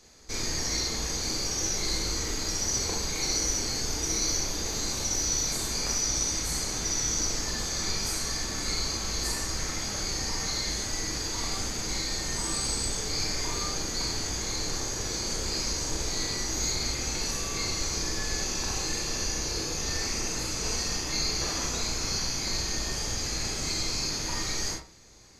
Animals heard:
Little Tinamou, unidentified bird